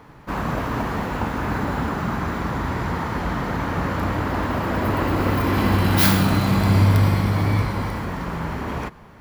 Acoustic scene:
street